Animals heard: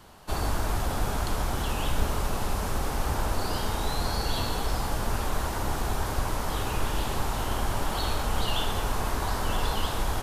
Eastern Wood pewee, Red-eyed Vireo, Scarlet Tanager